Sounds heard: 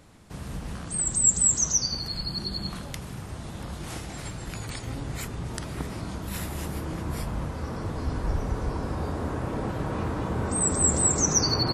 chirp and tweet, bird, wild animals, animal, bird vocalization and bird call and bird song